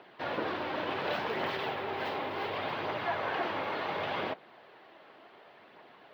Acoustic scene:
bus